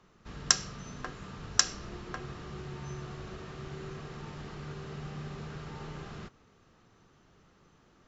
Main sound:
valve